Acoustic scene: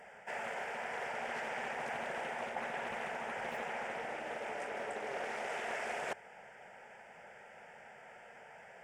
street